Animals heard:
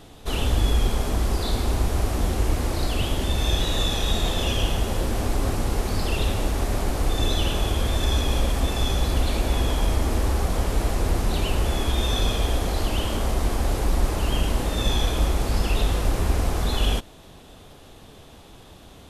Blue Jay, Red-eyed Vireo